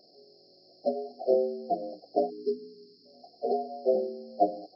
Plucked Violin sequence from a loop
Taken from part of a looped piece I did last night via my iPad and a looper app, TF Looper. I played this on electric violin plugged in through an iRIg interface. The section was then pitched down in the app.